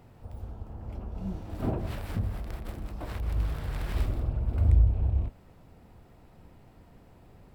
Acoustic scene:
bus